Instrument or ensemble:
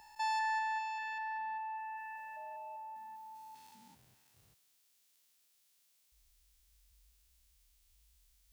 harpsichord